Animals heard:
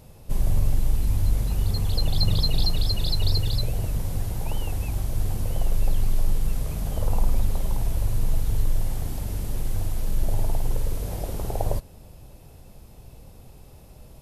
Hawaii Amakihi